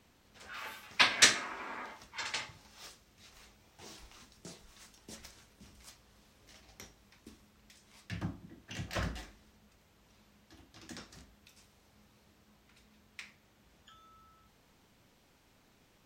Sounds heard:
footsteps, phone ringing